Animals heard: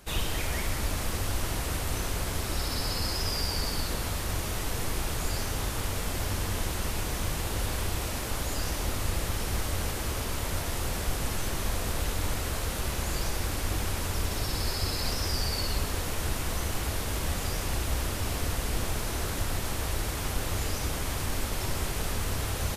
Black-headed Grosbeak, Orange-crowned Warbler, Pacific-slope Flycatcher